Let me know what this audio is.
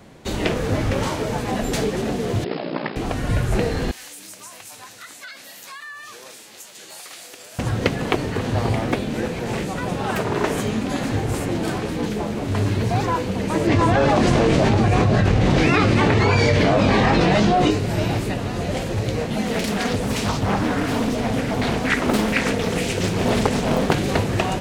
Recording of a village main square where people are having a drink outside. This has been done at St Gildas de Rhuys in Bretagne